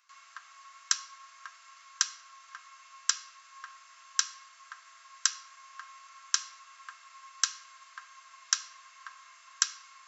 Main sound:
valve